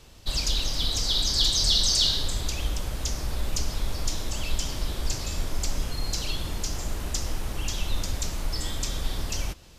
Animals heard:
Black-capped Chickadee, Black-throated Green Warbler, Ovenbird, Red-eyed Vireo